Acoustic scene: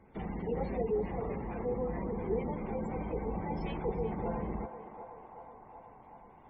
subway